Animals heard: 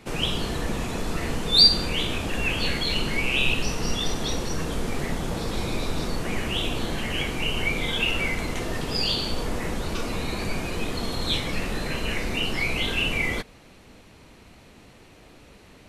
Red-billed Leiothrix